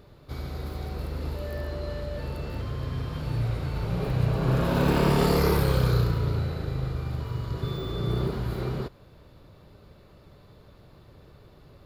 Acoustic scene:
residential area